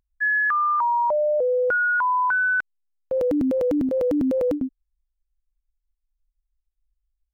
GLISIC Marijana 2020 2021 telephone
At the beginning, I added short tones with frequencies ranging from 300 hz to 1700 hz to make the sounds of the composition of a number then
I added 4 frequencies starting from the highest with 523,26 hz and 496,69 hz to the lowest with 294,33 hz and 261,63 hz that I copied and pasted 4 times. At each first frequency I added reverb and at the last one I added echo to give the impression of a telephone ringtone
I added a closing fondue.
call, composing, number, phone, ring, telephone, tone